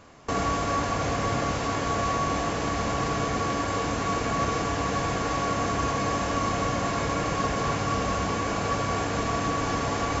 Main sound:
fan